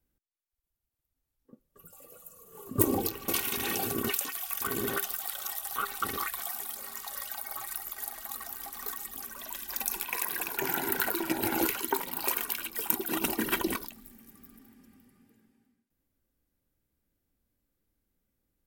flushed it
Flushing an old toilet